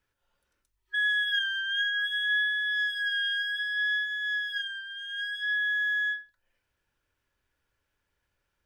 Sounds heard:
wind instrument and woodwind instrument, musical instrument, music